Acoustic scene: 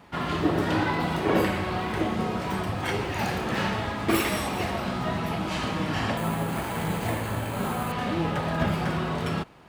restaurant